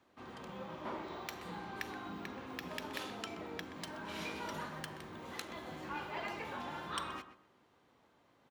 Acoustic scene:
restaurant